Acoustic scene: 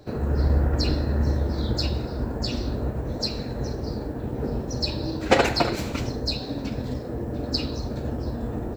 residential area